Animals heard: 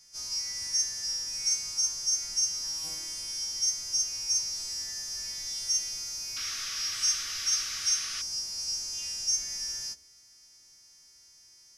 Dusky-capped Greenlet, Dusky-throated Antshrike, Gray Antbird, Hauxwell's Thrush, Purple-throated Fruitcrow, White-throated Toucan